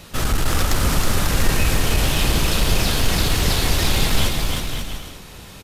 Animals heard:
American Crow, Ovenbird